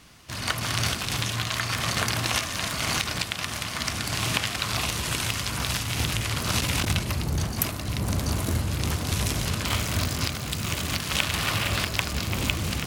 Bicycling Onboard Boardwalk
recorded on a Sony PCM D50
Bicycling, Boardwalk, Onboard